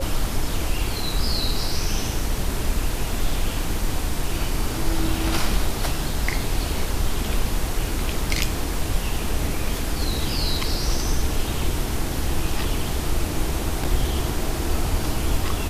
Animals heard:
Black-throated Blue Warbler, Red-eyed Vireo